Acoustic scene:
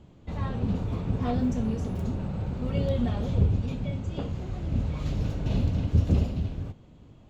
bus